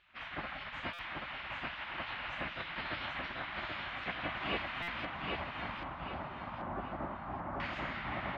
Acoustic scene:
subway